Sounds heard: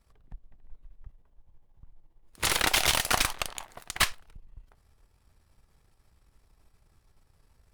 crushing